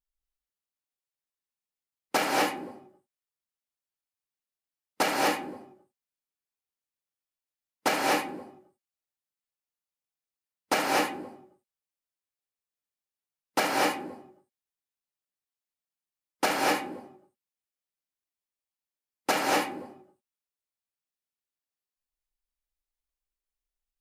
21 Slam Salute
1 Minute sample loop of a table slam (putting a cup on a steel table next to an iPod 5 microphone), Easter Saturday, Neutral Bay, Sydney, Australia.
City, 1-Minute, Table, Salute, City-of-Sydney, Australian-Government, Slam, Steel, Minute, 21-Gun, Australia, Gun, Tin, Cup, Sydney, 21-Gun-Salute, 21